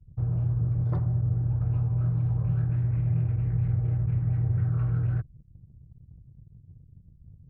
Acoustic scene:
restroom